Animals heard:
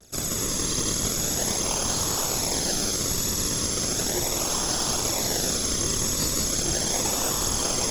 Collared Forest-Falcon, unidentified bird